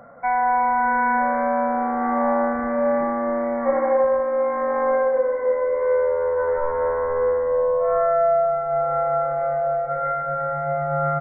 Scary alien ship or dark ambience
Just slowed down the creaking of an old rusty iron gate
drama, sinister, spooky, terror, alien, scary, creepy, ambient, thrill, haunted